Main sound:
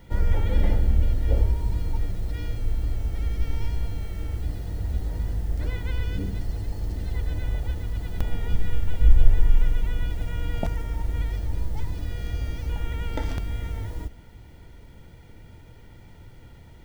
mosquito